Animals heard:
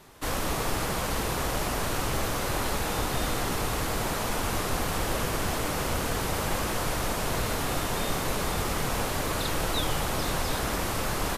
Dusky Flycatcher, Fox Sparrow, Mountain Chickadee